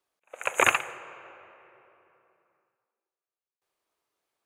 Wood Break
Made of pieces of dry tree.
crackle, crackling, broken